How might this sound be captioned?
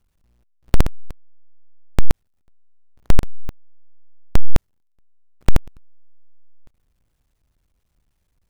THIS IS NOT A PERFECT LOOP!it was sampled by me inserting a jack over and over into a Casio SK-5. I did the beats by ear, while listening to a metronome set to 100 BPM. it is extremely close though. you don't have to site me if you use this sample in your work, I don't care.